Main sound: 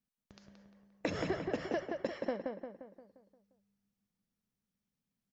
cough